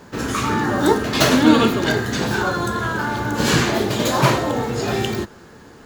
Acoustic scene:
restaurant